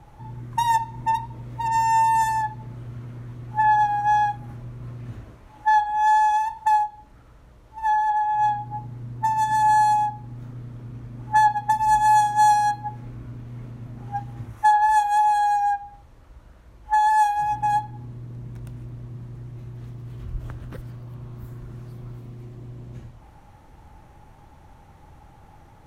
Homemade paper whistle
I literally blew on a regular sheet of paper to produce a whistle sound
home-made, homemade, instrument, whistle